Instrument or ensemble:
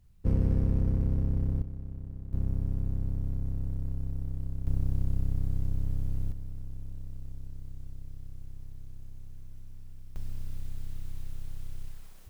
fm piano